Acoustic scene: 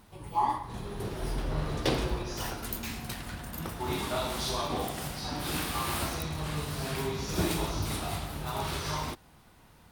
elevator